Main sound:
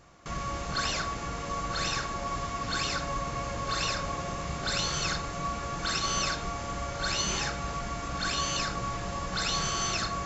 slide rail